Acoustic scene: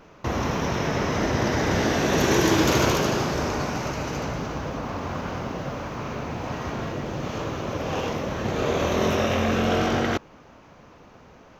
street